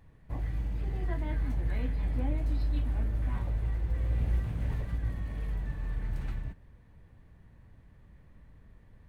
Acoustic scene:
bus